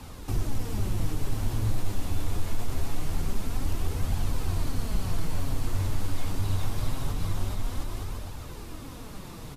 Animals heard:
Ovenbird